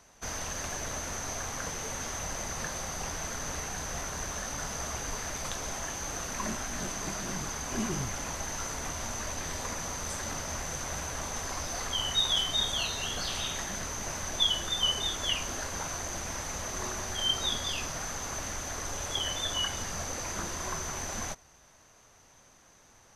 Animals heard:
Rufous-breasted Wren